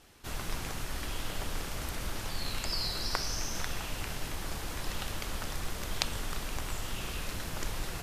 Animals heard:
Black-throated Blue Warbler, Red-eyed Vireo